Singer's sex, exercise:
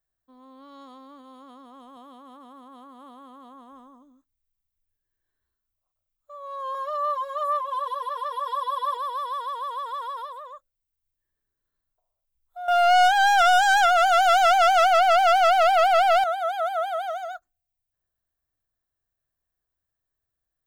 female, long tones